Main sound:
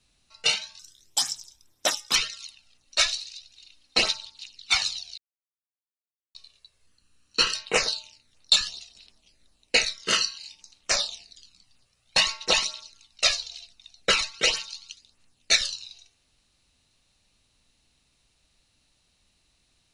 drums